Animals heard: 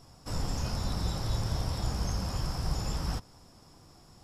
American Crow, Black-capped Chickadee